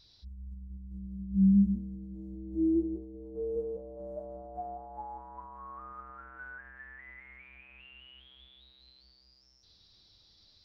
Harmonic Resonance C3
A patch created and accidentally discovered by me in a Korg Poly-800. Should be some sort of percussion sound, but, releasing the key very quickly, I came to a resonant filter sweeping through the the harmonics of the original sound.
A patch made with this sample would result in an ethereal and dreamlike one, specially if you add to the end of the sample a reversed copy of it.
I sampled five octaves of C (although those notes are not clear in fact) and made a 6th sample with a mix of the five previous.
ethereal, harmonic, harmonic-sweep, resonant, resonant-filter, synth-fx, synth-pad